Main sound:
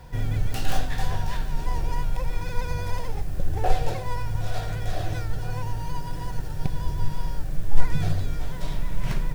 mosquito